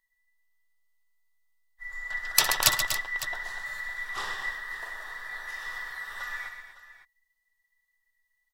This sound is produced when switch on a PC. This sound was recorded in a silent environment and the recorder was near to the source in the library of UPF.